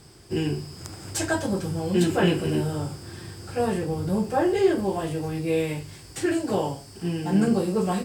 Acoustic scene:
elevator